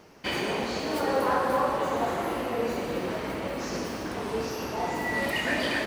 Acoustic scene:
subway station